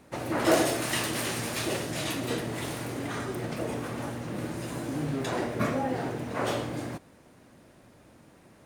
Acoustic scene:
restaurant